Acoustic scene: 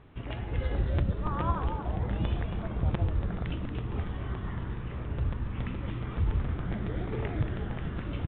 park